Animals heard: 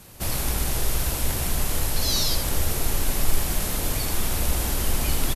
Hawaii Amakihi